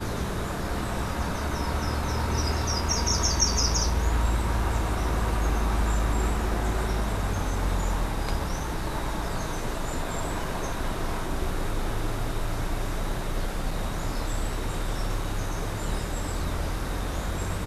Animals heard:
Slate-throated Redstart, Steely-vented Hummingbird